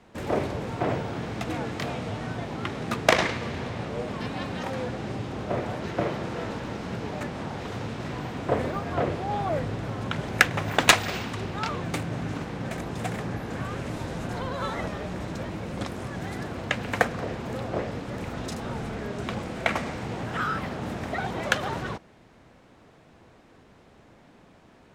14 Street NYC Skater Amb Vox 1am FSP4824
This is an ambient recording of the late night crowd of kids at 14th street Unions Square NYC. It's where the market usually is during the day. There is some traffic present but it's mostly about the voices and energy of teens. You can hear the clack and roll of skate boards, voices and gritty near by footsteps. The file contains walla quality voices and up close stuff that you can understand. It is a tad left heavy so you may have to adjust if you are using it for stereo.
voices, vox